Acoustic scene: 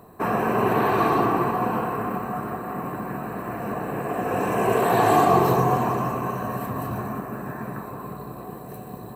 street